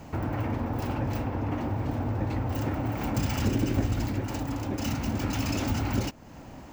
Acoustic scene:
bus